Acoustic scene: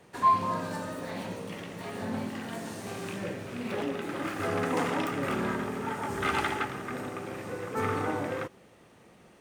cafe